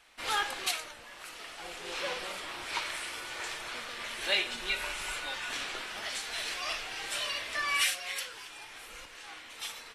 toys section 191210
19.12.2010: about 19.30. toys section in Real supermarket in M1 commercial center in Poznan on Szwajcarska street in Poznan.Poeple voices (parents and their children).